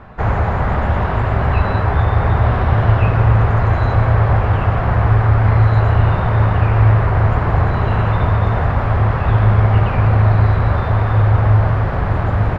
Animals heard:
Baltimore Oriole, Black-capped Chickadee